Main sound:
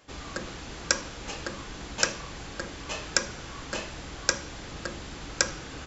valve